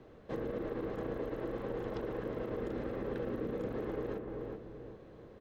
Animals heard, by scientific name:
Vichetia oblongicollis